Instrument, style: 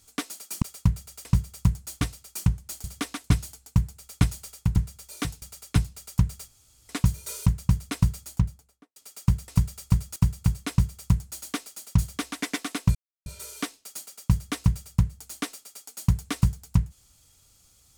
drum kit, rock